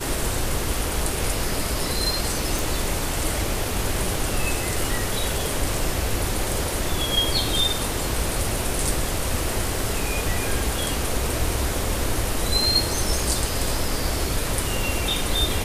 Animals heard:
Hermit Thrush, Orange-crowned Warbler